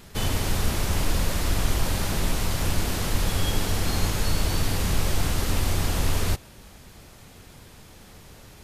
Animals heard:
Black-throated Green Warbler, Hermit Thrush